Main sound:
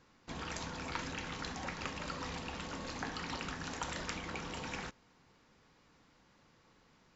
pump